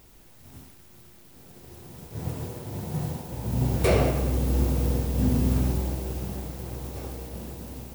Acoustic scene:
elevator